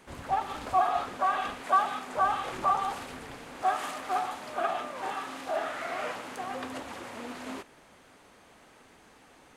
Characteristic Sea-lion call, Recorded from a small boat at Sea of Cortez, Baja California, Mexico. Shure WL183 mics, Fel preamp, Olympus LS10 recorder
field-recording, otarid, sea-lion, seals